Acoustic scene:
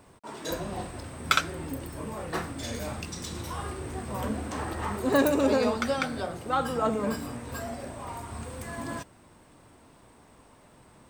restaurant